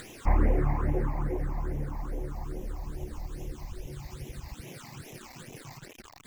My take on the 'Cinematic Horn', also known as 'braaam', you've heard in the last 1000 movie trailers. Ridiculously aggrandizing and dramatic, the sound, in all its different shades, is ubiquitous in Hollywood and worldwide production. Not that Hollywood tends to aggrandize things, does it??
This is a D note in 2 octaves.
(Please note, you'll not hear those subtle strident frequencies in the downloaded version. They're due to preview's compression.)